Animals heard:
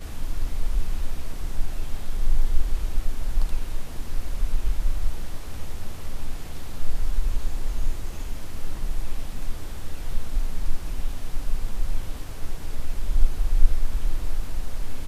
Black-and-white Warbler